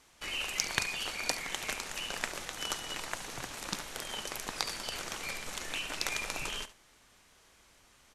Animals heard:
Iiwi, Red-billed Leiothrix, Warbling White-eye